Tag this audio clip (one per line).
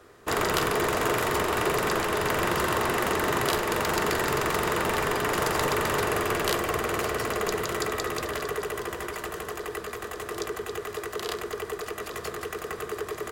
70s
80s
8mm
90s
cine
cinema
coil
electric
film
home
lamp
light
loop
mechanical
movies
projection
projector
speed
start
stop
super8